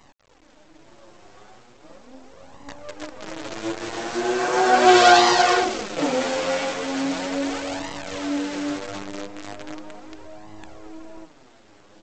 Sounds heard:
accelerating and revving and vroom, engine